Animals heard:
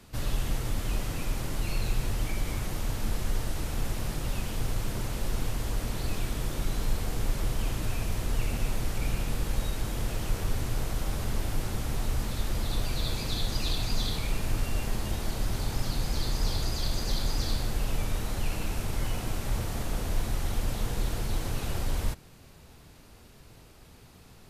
American Robin, Eastern Wood pewee, Ovenbird